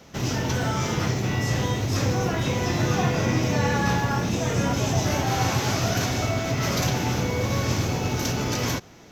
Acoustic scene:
crowded indoor